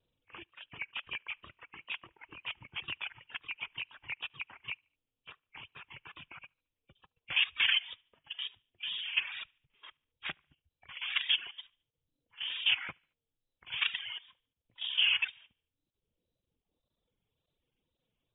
Metal Tool Clamp Sliding
Operating a sliding metal clamp.
slide, clamp, tools, industrial, mechanical, metal, tool, clamps, slides